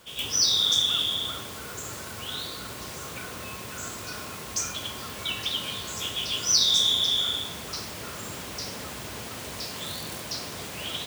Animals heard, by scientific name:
Magicicada tredecim